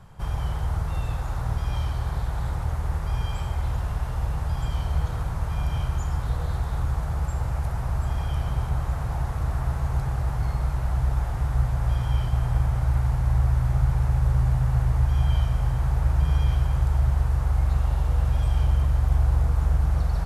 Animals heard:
Black-capped Chickadee, Blue Jay, Swamp Sparrow